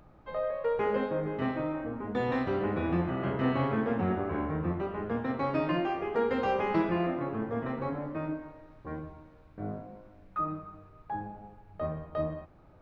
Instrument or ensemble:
solo piano